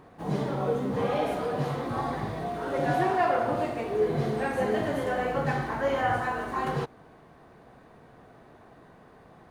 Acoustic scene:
crowded indoor